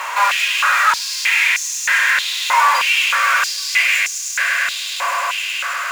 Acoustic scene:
crowded indoor